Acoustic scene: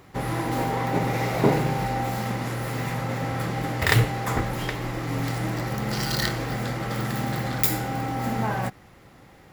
cafe